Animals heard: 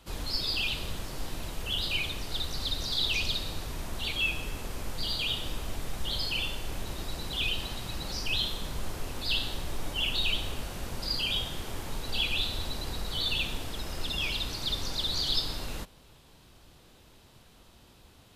Black-throated Green Warbler, Dark-eyed Junco, Ovenbird, Red-eyed Vireo